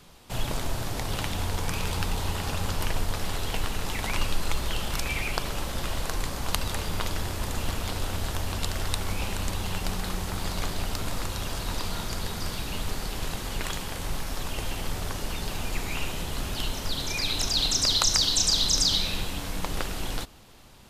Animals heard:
Ovenbird, Scarlet Tanager